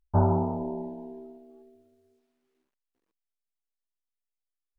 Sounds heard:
drum, percussion, musical instrument, music